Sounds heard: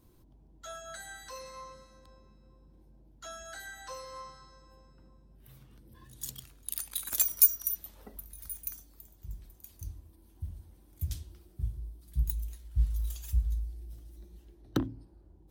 bell ringing, footsteps, keychain